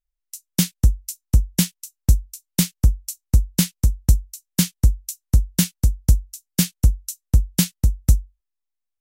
Rock 808 beat
808, beat, drum, drums, percussion, rhythm, rock